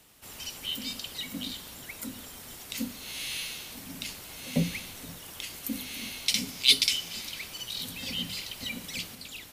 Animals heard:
Fork-tailed Drongo, Slate-colored Boubou, White-browed Sparrow-Weaver